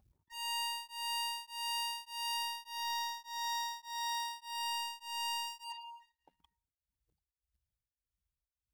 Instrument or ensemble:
accordion